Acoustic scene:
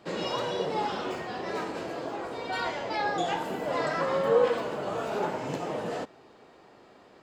restaurant